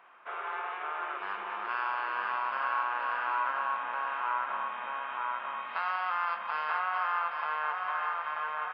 This sound is from a collection of Sound FX I created called Sounds from the Strange. These sounds were created using various efx processors such as Vocoders, Automatic filtering, Reverb, Delay and more. They are very different, weird, obscure and unique. They can be used in a wide variety of visual settings. Great for Horror Scenes, Nature, and Science Documentaries. This is how a cold winter sounds
aggressive, big, bright, calm, chaotic, confused, dark, Different, discovery, disturbing, Efx, FX, Nature, Sound, Soundtrack, Space, Strange, Transformational, Ufo, Unique, Universe, Weird